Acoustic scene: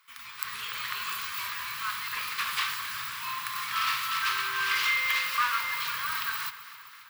crowded indoor